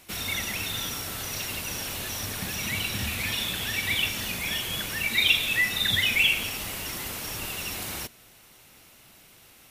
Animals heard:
White-browed Robin-Chat